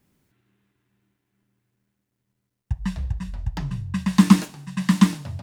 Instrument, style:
drum kit, pop